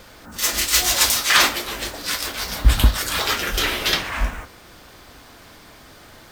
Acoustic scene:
restroom